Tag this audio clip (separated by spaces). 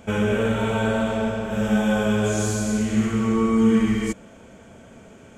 choir dark epic vocals